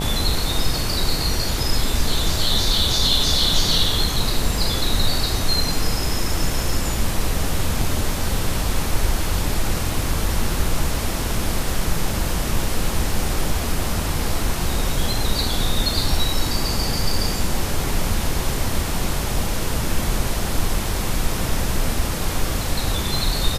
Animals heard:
Ovenbird, Winter Wren